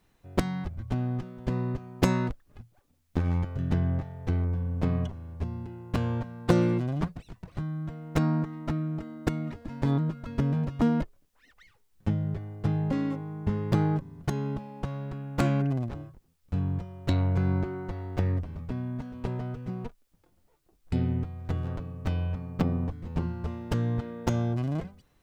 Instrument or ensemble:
acoustic guitar